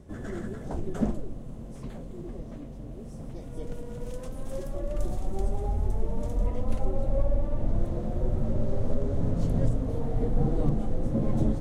Vancouver sky train
fx, sound